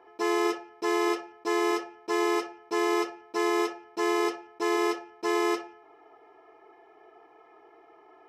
WW2 Siren
An attempt to emulate a German WW2 alarm.
alarm, car-alarm, claxon, german, loop, mono, request, siren, ww2